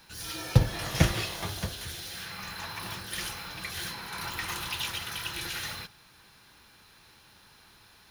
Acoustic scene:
kitchen